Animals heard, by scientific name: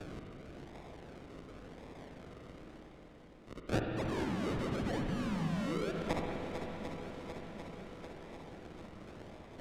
Synephippius obvius